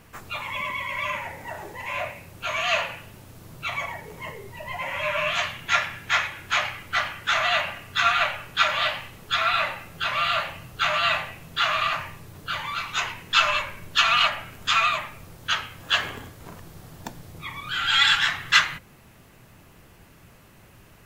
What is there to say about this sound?
Calls of an urban fox, recorded at 1:10am in Portsmouth UK with a One Plus 6 mobile.